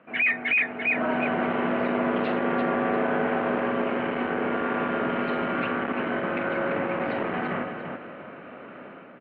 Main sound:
jackhammer